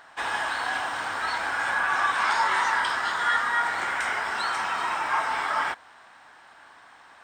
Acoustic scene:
residential area